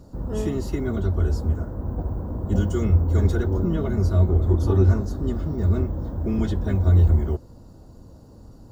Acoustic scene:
car